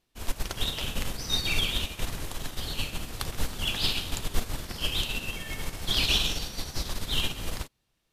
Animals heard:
Chestnut-sided Warbler, Red-eyed Vireo, Wood Thrush